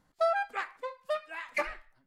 Playing and yelling on the alto sax.